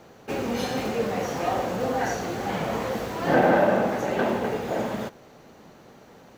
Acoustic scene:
cafe